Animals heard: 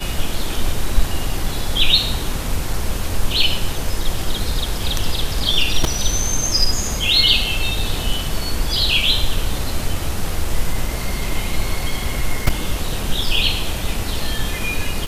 Black-throated Green Warbler, Eastern Wood pewee, Hairy Woodpecker, Hermit Thrush, Ovenbird, Red-eyed Vireo